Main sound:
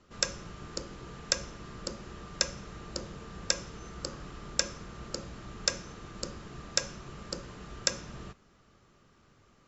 valve